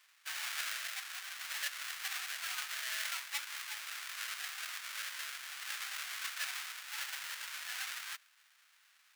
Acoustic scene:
crowded indoor